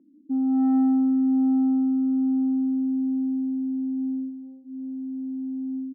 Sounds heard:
bass guitar, guitar, plucked string instrument, musical instrument, music